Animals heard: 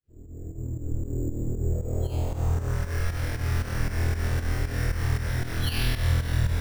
Nashville Warbler, Ovenbird, Red-eyed Vireo